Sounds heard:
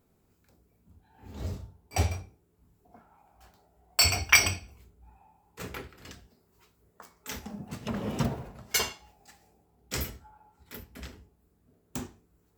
cutlery dishes, light switch